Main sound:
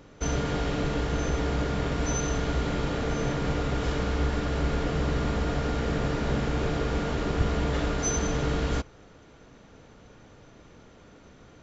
fan